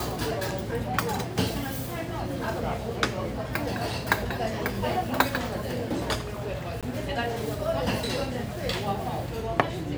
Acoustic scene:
restaurant